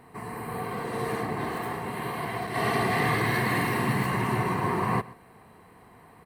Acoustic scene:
street